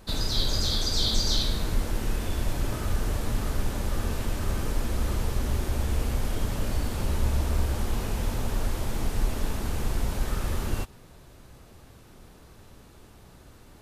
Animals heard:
Hermit Thrush, Ovenbird